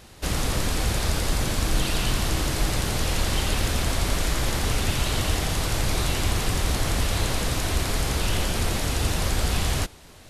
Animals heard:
Red-eyed Vireo